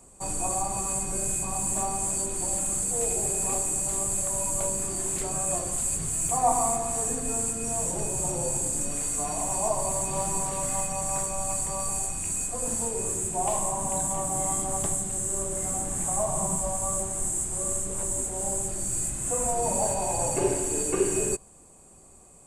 Recorded at Gakwonsa Temple, a Buddhist Temple in Cheonan, South Korea. The recording was made standing outside as monks chanted in the temple. The sound of cicadas can also be heard.